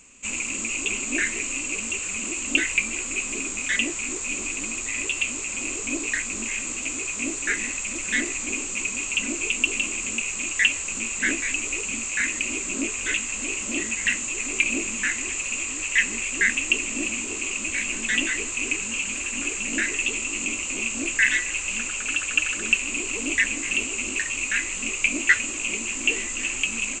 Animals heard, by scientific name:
Boana bischoffi, Leptodactylus latrans, Sphaenorhynchus surdus